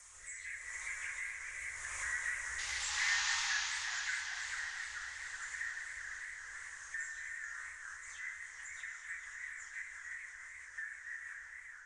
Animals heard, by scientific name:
Boana bischoffi